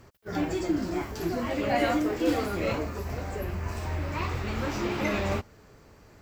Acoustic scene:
crowded indoor